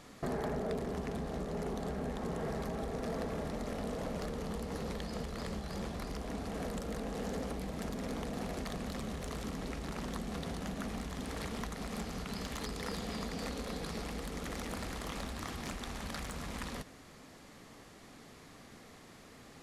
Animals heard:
American Goldfinch